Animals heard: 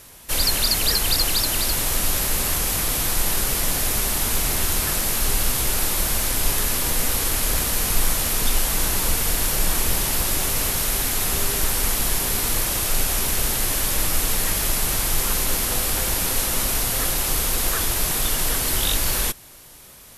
Erckel's Francolin, Eurasian Skylark, Hawaii Amakihi